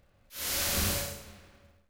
Sliding Trailer Woosh
In Audacity, I paulstretched some noise and then added sliding shift (200% speed at end, -4% pitch at end), reversed, did the same sliding shift effect, added silence behind the sound and applied default gverb settings, normalized.
air, amazing, buzzword, buzzwords, cast, caster, cinematic, easy, epic, fake, fire, fireball, hot, illusion, illusions, impression, impressive, magic, magician, simple, slider, spell, steam, stupid, swish, transition, water, whoosh, wizard, woosh